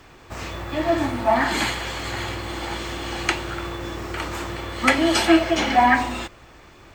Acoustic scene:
elevator